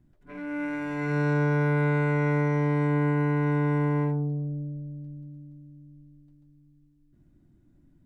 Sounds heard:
bowed string instrument, musical instrument, music